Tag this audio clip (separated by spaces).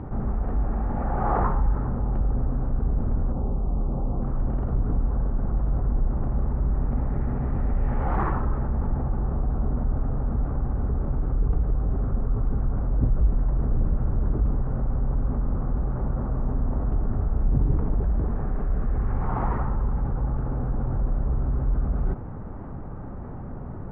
Car Driving Engine Highway Motorway Passing SUV Travel